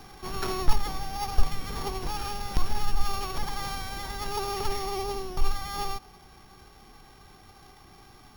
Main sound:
mosquito